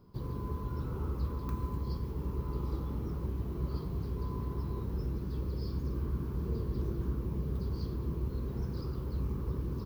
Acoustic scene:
park